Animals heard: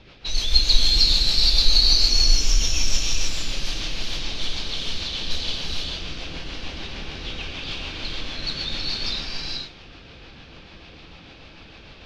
Ovenbird, Winter Wren